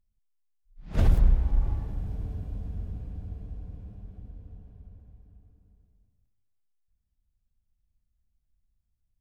Woosh, Dark, Impact, Deep, Ghost.